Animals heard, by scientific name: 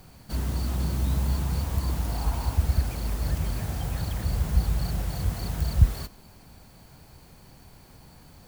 Gryllus campestris